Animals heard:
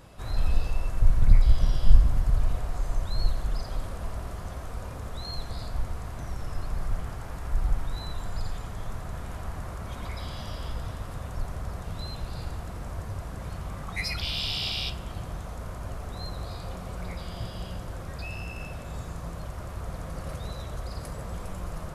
Eastern Phoebe, Red-winged Blackbird